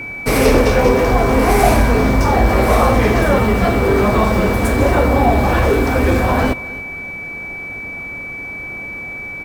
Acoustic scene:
cafe